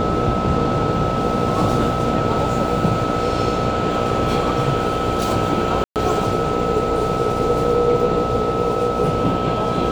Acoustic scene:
subway